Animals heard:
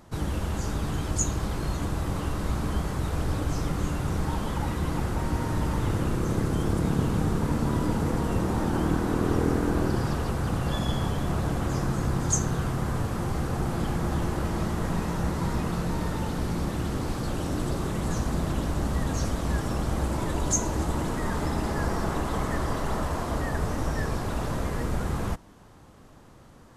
Great Kiskadee, Rufous-capped Warbler, Rufous-naped Wren